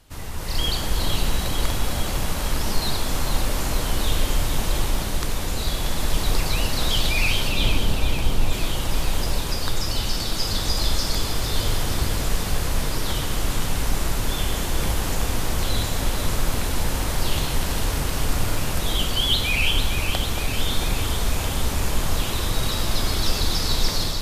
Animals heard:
Black-capped Chickadee, Blue-headed Vireo, Ovenbird, Scarlet Tanager